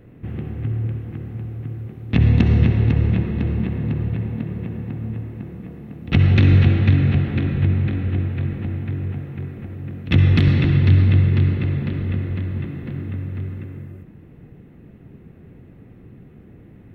Suspense Bass
Play the note of D to F# on a fender musicmaster bass ran thru Axe-FX. Recorded @ 120BPM